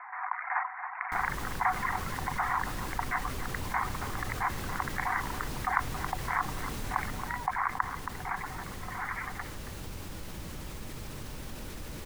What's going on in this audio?
footsteps in wet coarse sand, close up, some steps in water. Little low frequency boom noise should be remove.
France, 2009
recorded with schoeps CMC6 mk41
recorded on soundddevice 744T
foot, footstep, footsteps, sand, step, steps, walk, walking, walks, wet